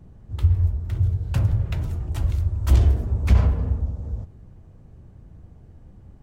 jumping in empty dumpster sounds metallic echoes
I jumped inside an empty dumpster because it sounded cool. I hope you agree!